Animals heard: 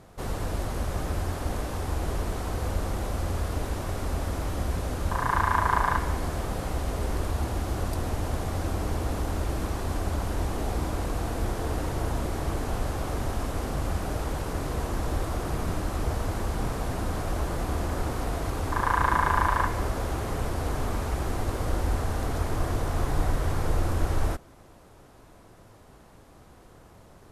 unidentified bird